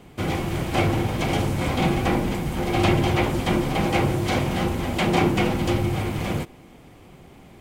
rain on the window + thunder
Rain and thunder outside, sound on the window glass. A little thunder on the background. Recorded on a cheap fifine microphone.